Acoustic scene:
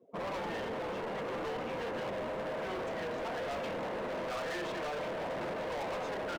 subway